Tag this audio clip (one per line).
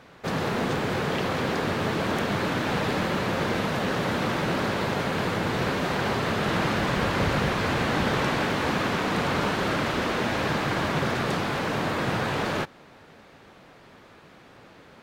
breeze
field-recording
forest
nature
peaceful
serene
spring
wind
woods